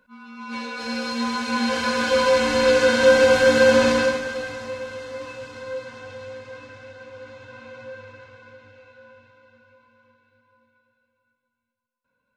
Long "sting" describing destroyed and abandoned area, location, city, buildings ruins. Inspired by abandoned theme in rather wide scope.
I made this by tuning a sound in a sophisticated Reaktor Instrument and applying custom Stretch Curve in Paulstretch after.